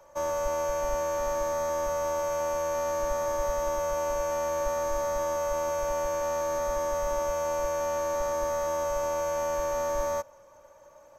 Laser sustained
A simple filtered sawtooth wave that sounds like a laser beam! Check out my updated and better version of this sound here
laser, noise, synthesized